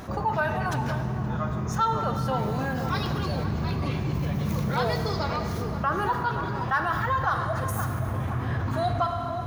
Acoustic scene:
car